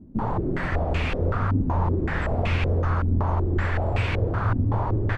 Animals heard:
Andean Emerald